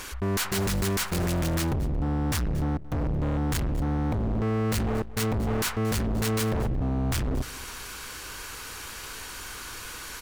Catchy loop at 100 bpm. Reminds me of walking in the hood. Includes samples such as Kicker, TripleOscillator, Square, and crash02. Created by me in LMMS on 8/1/17.
bpm, percussion, hood, sound